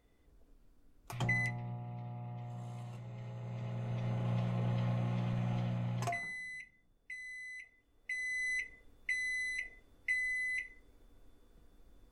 sounds of a microwave
beep, machine, microwave